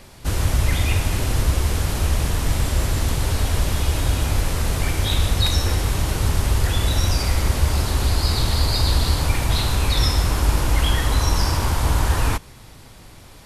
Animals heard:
Common Yellowthroat, Gray Catbird